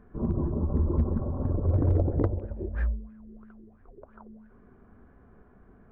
It's a sound of a magnetic portal and the rattle of a man at the morning, it's like if you are under water surrounded by strange creatures .
I put a strong echo and I used wahwah effect, reverse the track and slowed the speed.
Typologie de Pierre Schaeffer : continu complexe X
Analyse morphologique des objets sonores de Pierre Schaeffer :
1- Masse: Son "cannelés", mélange de nœuds (sons complexes) + et de sons toniques (on endend des "hauteurs")
2- Timbre harmonique: Acide
3- Grain: le son paraît rugueux
4- Allure: Allure vivante (Les oscillations sont mues par une périodicité souple et révélant un agent vivant)
5- Dynamique : Douce et graduelle
6- Profil mélodique: variation scalaire, avec une séparation nette
7- Profil de masse : premier son en continu, deuxième son avec différentes hauteurs